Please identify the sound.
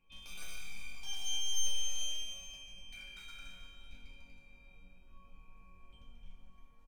Wind Chimes 2 1 17 Lincoln Ne 25 degrees
The sounds of my lesser wind chimes as a northern front blew through on February, 2, 2017. Temperature 20-degrees Fahrenheit.
chimes, Lincoln-Nebraska, Nebraska, tubular-bells, wind, wind-chimes